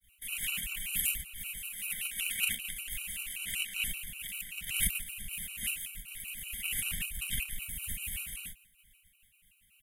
20180129 Bubble wrap
bubble, onesoundperday2018, plastic, wrap